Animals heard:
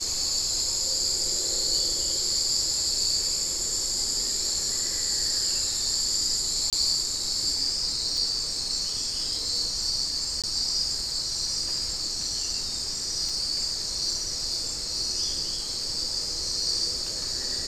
Amazonian Barred-Woodcreeper, Amazonian Pygmy-Owl, Buff-throated Woodcreeper